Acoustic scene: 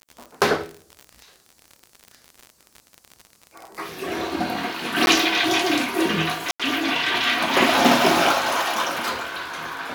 restroom